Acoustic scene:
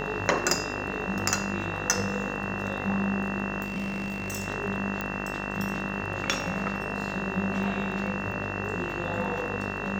restaurant